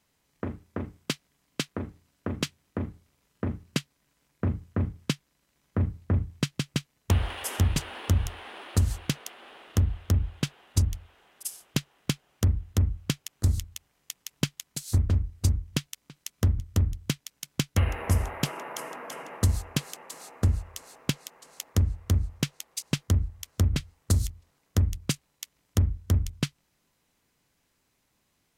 Circuit 11 - Drum 1
Drum Loop
90 BPM
Key of F Minor